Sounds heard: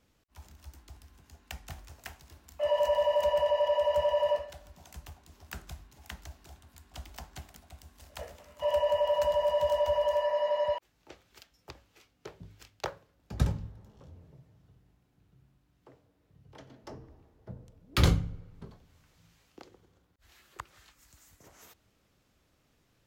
bell ringing, door open close, footsteps, keyboard typing